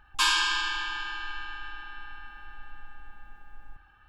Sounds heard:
gong, percussion, musical instrument, music